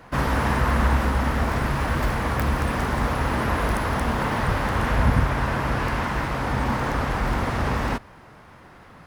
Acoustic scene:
street